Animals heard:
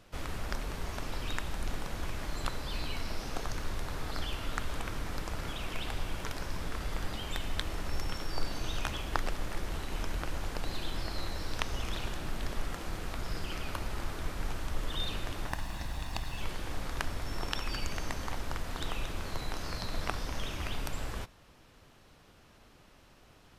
Black-throated Blue Warbler, Black-throated Green Warbler, Red-eyed Vireo